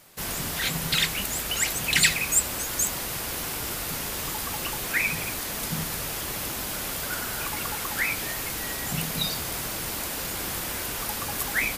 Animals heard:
Slate-colored Boubou, White-browed Sparrow-Weaver